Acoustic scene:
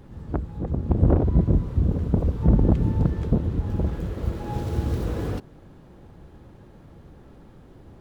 park